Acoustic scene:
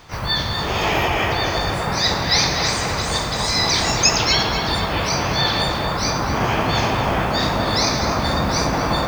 park